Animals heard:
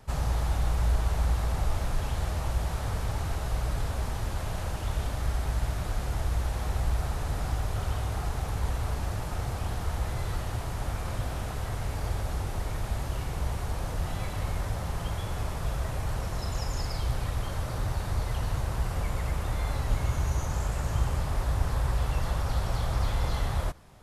Ovenbird, Yellow Warbler